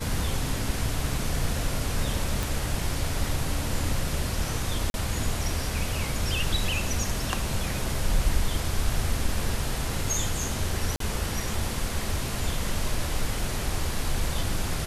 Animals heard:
Buff-throated Saltator